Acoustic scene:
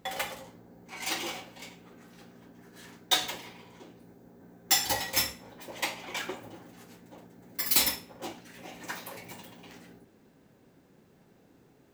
kitchen